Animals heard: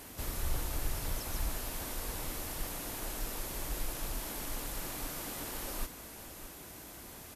American Pipit